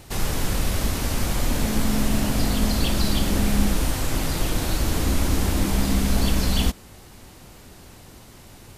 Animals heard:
Ovenbird